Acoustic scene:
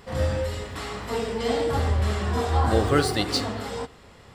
cafe